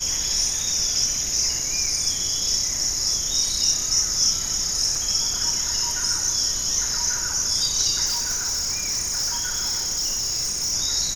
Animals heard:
Barred Forest-Falcon, Long-winged Antwren, Piratic Flycatcher, Plain-winged Antshrike, Pygmy Antwren, Spot-winged Antshrike, Thrush-like Wren, Undulated Tinamou